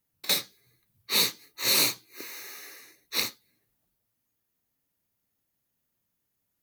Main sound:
sniff